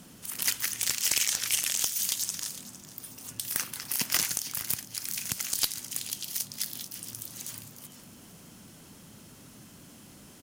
Sellotape noise
Sellotape being used and thrown away
OWI, Sellotape, shredding